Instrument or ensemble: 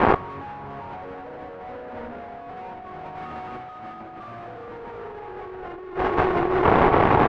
solo piano